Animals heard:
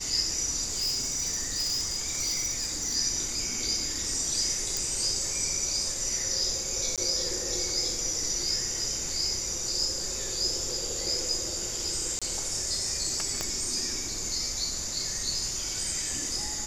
Hauxwell's Thrush, Screaming Piha